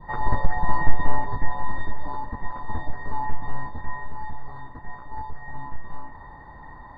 Alien Alarm
This is some ambience sound capture from Serum well the default preset that came with. I resample'd it with some reverb and Lo-FI Delay effect bring the octave down making some sound sort of alien like alarm.
Ambience, Attack, Creature, disc, documentary, dream, dreamlike, Dry, Effect, evil, fantasy, Growl, Hit, Horror, monster, Mystery, Original, psychedelic, Roar, Scary, science, Sci-Fi, Sound, soundscapes, spacious, ufo, vibrating, Zombie